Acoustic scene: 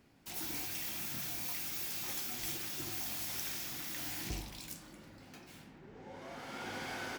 restroom